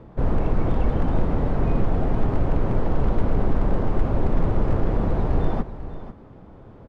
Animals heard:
Swainson's Thrush, Winter Wren